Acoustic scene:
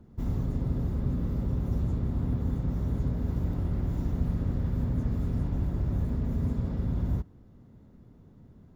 bus